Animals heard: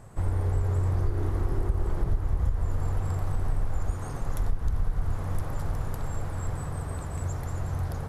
Golden-crowned Kinglet